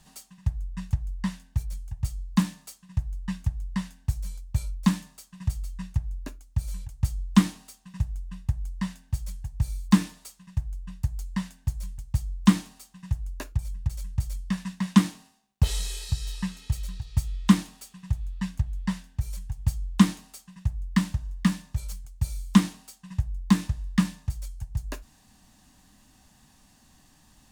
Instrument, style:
drum kit, funk